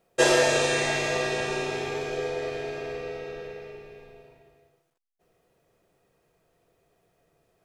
cymb crashlite3
a percussion sample from a recording session using Will Vinton's studio drum set.
hi, cymbal, crash, percussion